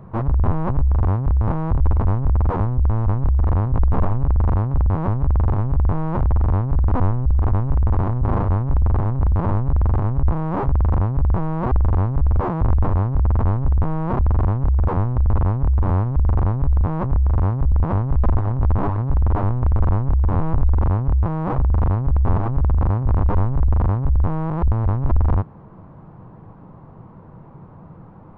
Kamioooka Modular Insanity 1
For those of us without the money and/or the space to have a modular synth, Kamioooka is one of the free VST alternatives.
The modules are fairly simple, the onboard effects are basic. The modules you get are a multimode analogue-style oscillator, ADSR envelope, LFO, multimode filter, Voltage controlled amplifier, sequencer and a utilities module.
Surprisingly, the amount of combinations, internal modulation and madness that can be generated is still insane!
Here is a little modular synth doodling dedicated to my friend gis_sweden.
Only one sine oscillator, feedding back (and syncinc) with itself, along with some filter and LFO modules.